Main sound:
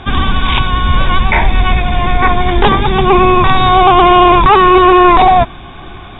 mosquito